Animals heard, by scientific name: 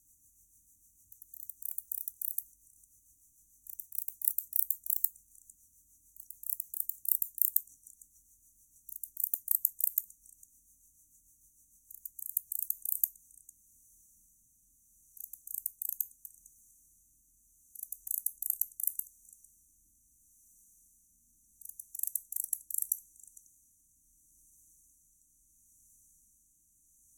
Barbitistes yersini